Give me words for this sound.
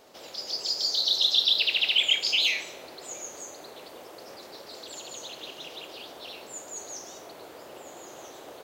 Pine forest ambiance in spring. Birds (mostly Chaffinch, Serin, Blackbird and Warblers), wind on trees and some falling drops. This sample is very dynamic (for a nature recording), as the Chaffinch was a powerful singer and it was quite clos (other birds sound bewildered, actually). A clean, but not exactly relaxing sample.
Sennheiser MKH30+MKH60 into Shure FP24 and Edirol R09 recorder. Done near Hinojos, S Spain, around 10:30AM